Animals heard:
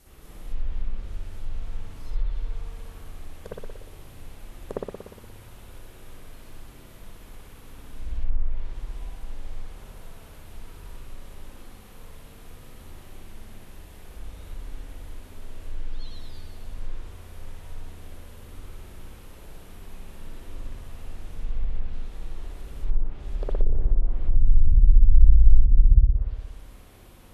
Eurasian Skylark, Hawaii Amakihi